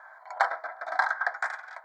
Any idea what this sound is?
A quarter is inserted into the coin slot then lands in the coin return.